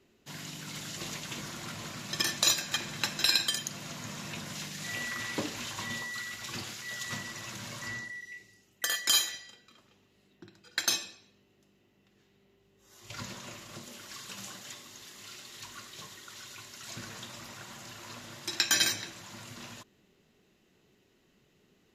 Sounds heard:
cutlery dishes, microwave, running water